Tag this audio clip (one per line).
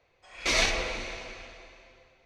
blasts
future
laser
space